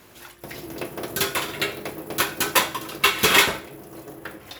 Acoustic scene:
kitchen